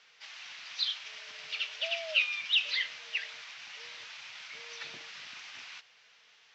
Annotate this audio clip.
Woods at Condon Peak
Birds at Condon Peak, before a solar eclipse. Recorded on an iPhone 3GS.
woods, birds, nature, forest, field-recording, exterior, outdoors